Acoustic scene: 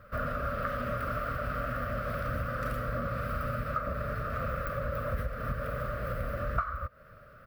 residential area